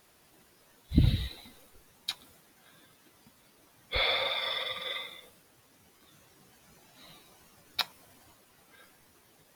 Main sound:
sigh